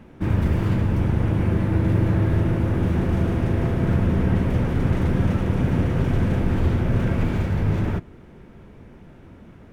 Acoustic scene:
bus